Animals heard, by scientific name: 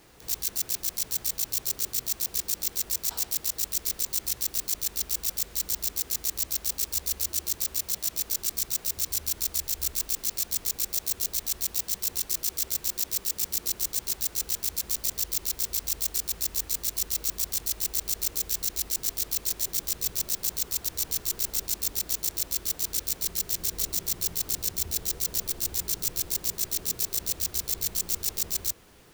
Rhacocleis baccettii